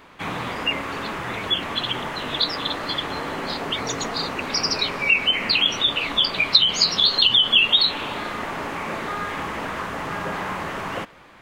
Atmo - Fechenheimer Ufer im Mai
..it's June. Maybe on the other side of the river, outside of the citie's center, we can find some place, where we're safe from the traffic noise and the irritation of everyday's business? We can hear the birds a little clearer, but half a mile away there's some funfair in process.
Recorded in stereo, live and on location in Offenbach am Main.
Atmo, city-border, field-recording, funfair, nature, picknick, riverside, rural, Stadtatmo